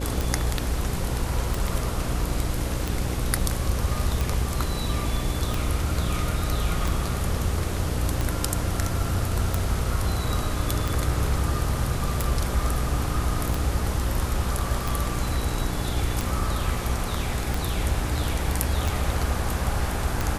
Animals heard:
Black-capped Chickadee, Canada Goose, Northern Cardinal